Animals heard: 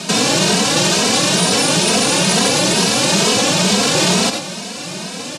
Golden-crowned Kinglet